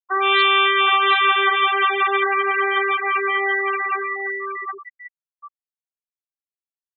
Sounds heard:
trumpet, brass instrument, musical instrument, music